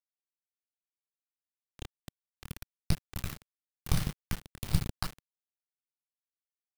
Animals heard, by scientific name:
Barbitistes ocskayi